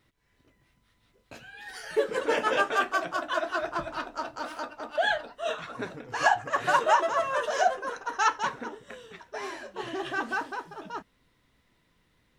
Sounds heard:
laughter, human voice